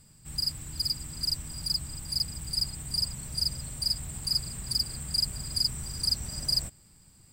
soundscapes at hammerklavier's neighborhood